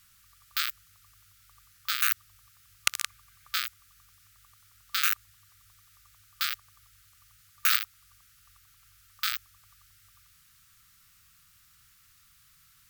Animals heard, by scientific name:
Poecilimon zimmeri